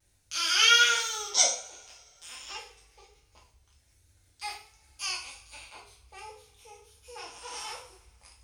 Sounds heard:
crying and sobbing, human voice